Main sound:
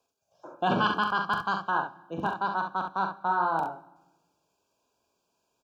laughter